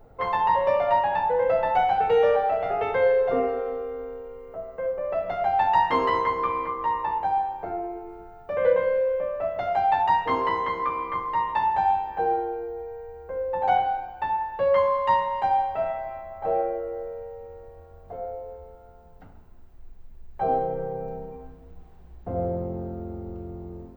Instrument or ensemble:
solo piano